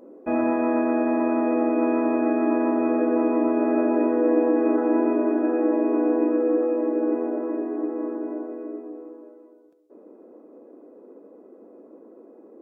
A warm bell tone generated in CoolEdit with reverb and slight delay added. Fade-out.
pad, soundscape, mellow, layered, spacey, background, processed, ambience, bell, effect, light, bell-tone, airy, fade-out, fade, cinematic, atmospheric, synth